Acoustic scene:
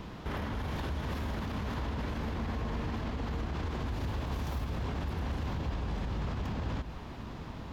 residential area